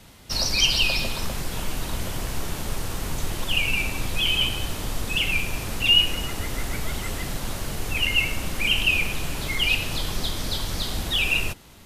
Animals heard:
American Robin, Ovenbird, White-breasted Nuthatch, Yellow-rumped Warbler